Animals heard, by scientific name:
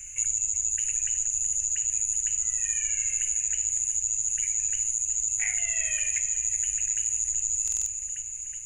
Leptodactylus podicipinus, Physalaemus albonotatus